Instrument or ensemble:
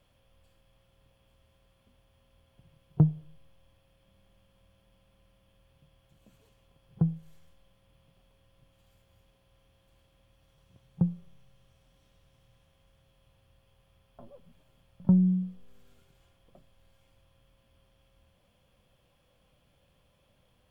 electric guitar